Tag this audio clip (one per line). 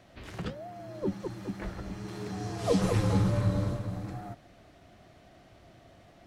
loop
tense
baikal
electronic
atmosphere